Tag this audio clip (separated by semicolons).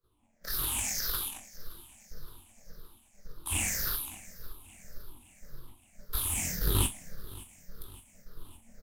hiss; deodorant; steam; aerosol; perfume; air-freshener